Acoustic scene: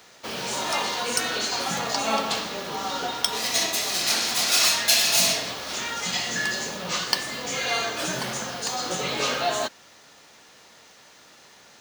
cafe